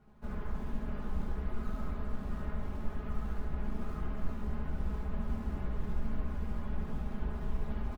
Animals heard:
American Crow, Ovenbird, Red-eyed Vireo